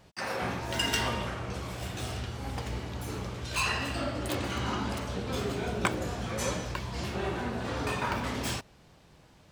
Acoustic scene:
restaurant